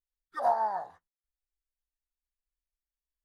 Dialogue, Pained Yelp, Loud, C
Some pained vocal exclamations that I recorded for a university project. My own voice, pitched down 20%. These are the original stereo files, though I suggest converting them to mono for easier use in your projects.
An example of how you might credit is by putting this in the description/credits:
The sound was recorded using a "H6 (XY Capsule) Zoom recorder" on 15th December 2017.
agony, dialogue, hurt, male, pain, pained, scream, voice, yelp